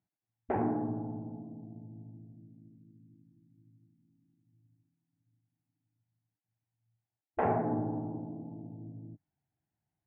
timpano, 71 cm diameter, tuned approximately to A.
played with a yarn mallet, about 1/4 of the distance from the center to the edge of the drum head (nearer the center).
drum, drums, timpani, flickr, percussion